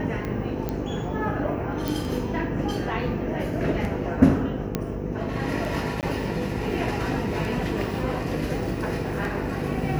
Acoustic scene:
cafe